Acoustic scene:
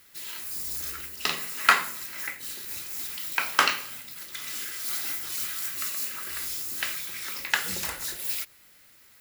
restroom